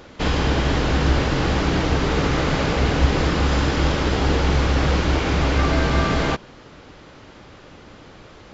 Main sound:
fan